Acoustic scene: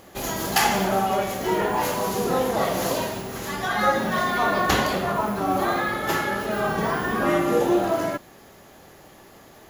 cafe